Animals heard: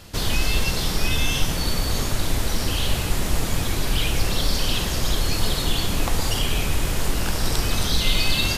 Black-throated Green Warbler, Ovenbird, Red-breasted Nuthatch, Red-eyed Vireo